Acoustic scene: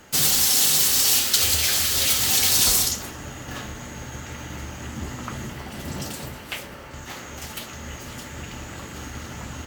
kitchen